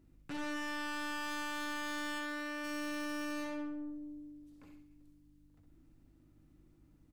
overall quality of single note - cello - D4
Part of the Good-sounds dataset of monophonic instrumental sounds.
instrument::cello
note::D
octave::4
midi note::50
good-sounds-id::1966
single-note, neumann-U87, good-sounds, D4, multisample, cello